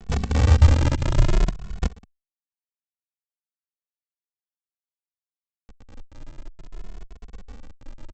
Very bass single beat
bass, beat